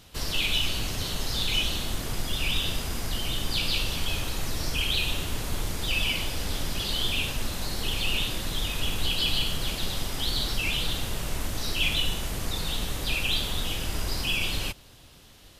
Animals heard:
American Goldfinch, Chestnut-sided Warbler, Dark-eyed Junco, Ovenbird, Red-eyed Vireo